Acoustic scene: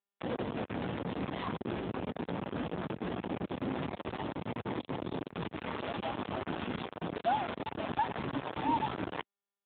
park